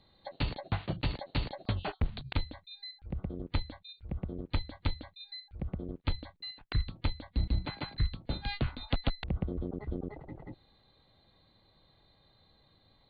11309 Raw-Glitch-Bank-HF
loop, noise